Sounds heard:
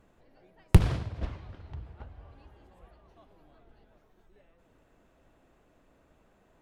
fireworks, explosion